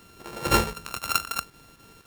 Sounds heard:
keychain